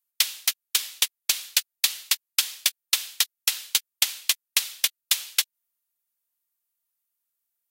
Tight open/close hi-hats in an 8th-note pattern.
110bpm, drumloop, hihat